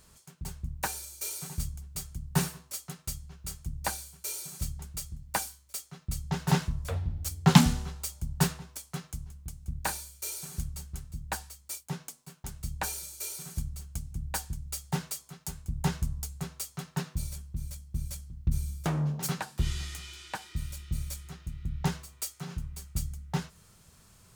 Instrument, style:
drum kit, funk